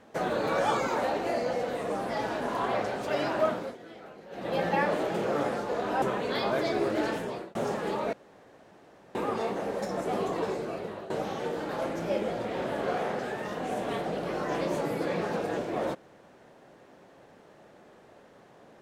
Crowd Noise 4
This was recorded at a wedding and celebration party afterward. Several hundred people talking in a very large room. The one is of with the cutting of the cake. It should be random enough to be used for most any situation where one needs ambient crowd noise. This was recorded directly from the on board mic of a full hd camera that uses Acvhd. What you are listening to was rendered off at 48hz and 16 bits.
crowd, noise, party, people, sounds, talking